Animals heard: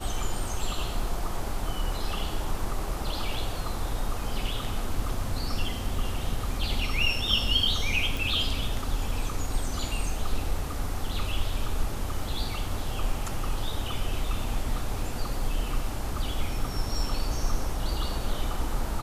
Black-throated Green Warbler, Blackburnian Warbler, Red-eyed Vireo, Scarlet Tanager